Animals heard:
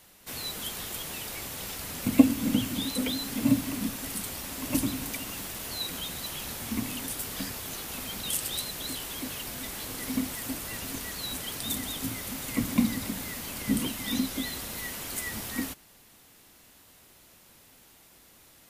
Red-backed Scrub-Robin